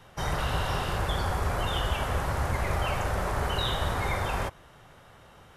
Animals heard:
Gray Catbird